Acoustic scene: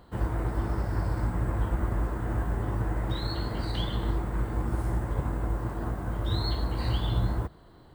park